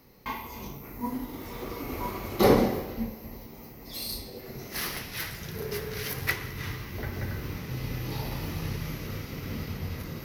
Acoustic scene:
elevator